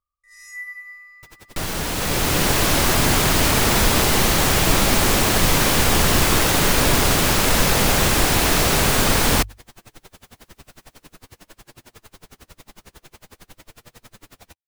Bowed Bell 01
cymbal cymbals drums one-shot bowed percussion metal drum sample sabian splash ride china crash meinl paiste bell zildjian special hit sound groove beat
china, sound, cymbals, crash, ride, groove, zildjian, hit, special, splash, bell, sabian, bowed, beat, metal, drums, drum, sample, paiste, meinl, percussion, cymbal, one-shot